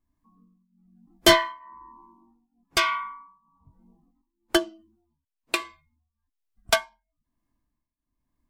An empty soda can being crumpled and tapped.
Microphone: Zoom H2
Soda: I can't remember
clang, empty-can, hollow, impact, metal, metallic, small, soda-can, strike